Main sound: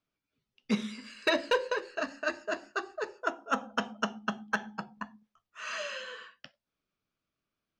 laughter